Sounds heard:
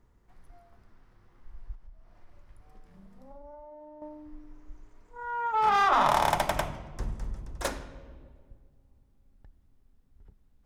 keys jangling, domestic sounds and home sounds